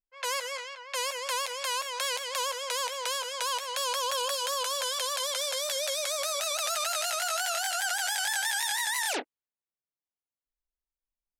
A synth rise perfect for that ultimate dance floor drop
FX, Sample, UK-Hardcore, Hard-Dance, Electric, Electric-Dance-Music, Effect, EDM, Hardstyles, Dane